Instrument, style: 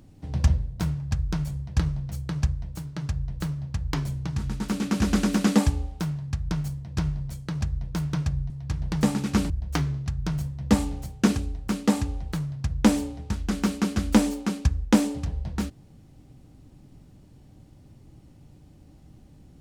drum kit, jazz